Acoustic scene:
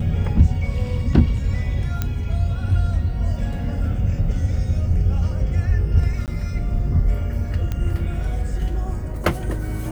car